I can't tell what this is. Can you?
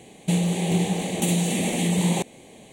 This is loop 27 in a series of 40 loops that belong together. They all have a deep dubspace feel at 60 bpm and belong to the "Convoloops pack 01 - back to back dubspace 60 bpm" sample pack. They all have the same name: "convoluted back to back loop 60 bpm"
with a number and letter suffix (1a till 5h). Each group with the same
number but with different letters are based on the same sounds and
feel. The most rhythmic ones are these with suffix a till d and these
with e till h are more effects. They were created using the microtonik VSTi.
I took the back to back preset and convoluted it with some variations
of itself. After this process I added some more convolution with
another SIR, a resonator effect from MHC, and some more character with (you never guess it) the excellent Character plugin from my TC powercore firewire. All this was done within Cubase SX.
After that I mastered these loops within Wavelab using several plugins:
fades, equalising, multiband compressing, limiting & dither.